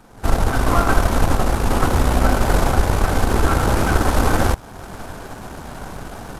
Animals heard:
Canada Goose